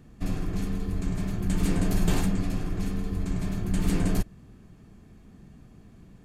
Using metal bars on window